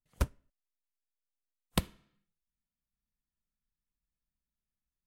Book Closing
Closing a book (two versions)
book, close, closing, read, reading, slam